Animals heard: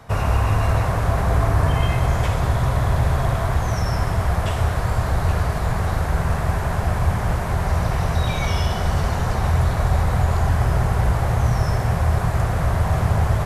Northern Flicker, Wood Thrush, unidentified bird